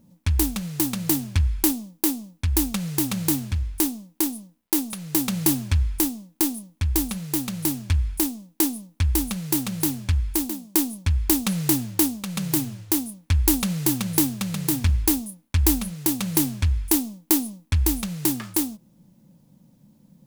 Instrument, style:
drum kit, afrocuban